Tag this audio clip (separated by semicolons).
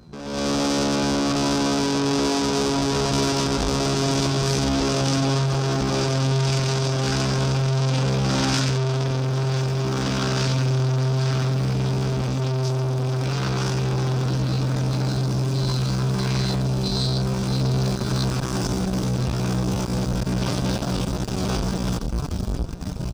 airplanes; car; pick-up; planes; traffic